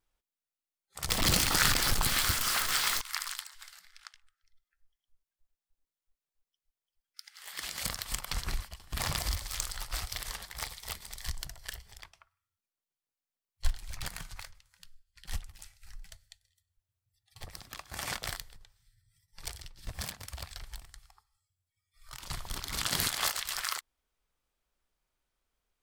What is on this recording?
Receipt Crinkle
Recorded for The Super Legit Podcast, this is the sound of receipt paper being uncrinkled from a balled-up state, crumpled back up again, and moved back and forth between these states with some breaks to generally smooth out and rustle the paper as though interacting with it.